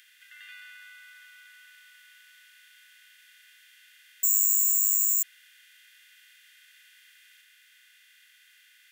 Tape El Guitar 18
Lo-fi tape samples at your disposal.
collab-2, el, guitar, Jordan-Mills, lo-fi, lofi, mojomills, tape, vintage